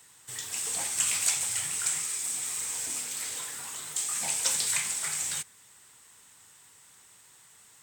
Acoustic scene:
restroom